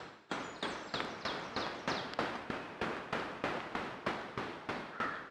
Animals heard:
American Crow, Blackburnian Warbler, Ovenbird